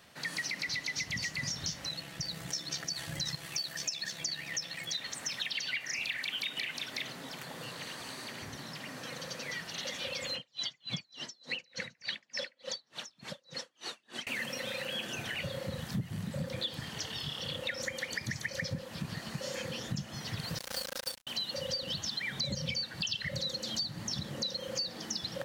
Kwade Hoek songbirds and others
Chiffchaff, nightingale and many other birds singing their springsong in the dune valley at Kwade Hoek on the Dutch isle of Goeree.
Recorded with iPhone 5s on May 15th 2015.
birds, birdsong, dune-valley, field-recording, nature, spring